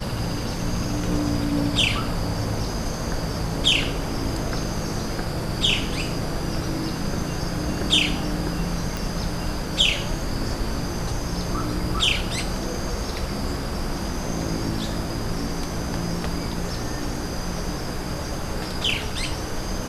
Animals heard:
Boat-billed Flycatcher